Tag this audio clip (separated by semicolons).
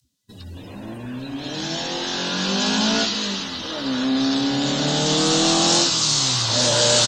Lotus; Gear-Change; In-Car; Sports-Car